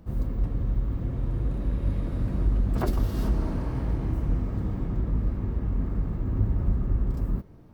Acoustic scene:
car